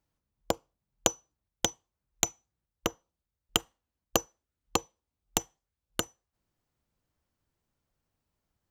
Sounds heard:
wood